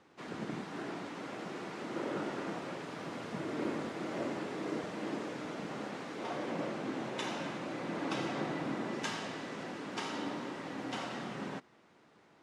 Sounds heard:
rain, water